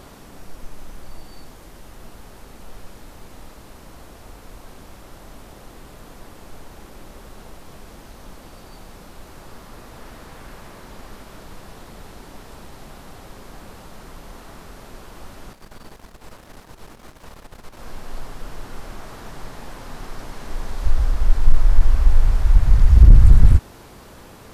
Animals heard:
Black-throated Green Warbler